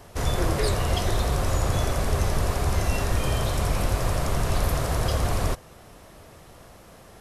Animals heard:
Gray Catbird, Wood Thrush, unidentified bird